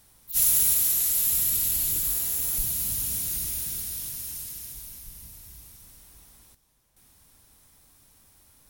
emptying-gas-bottle
gas, noise